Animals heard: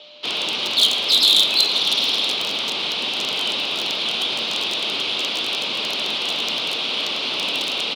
Fox Sparrow, Western Tanager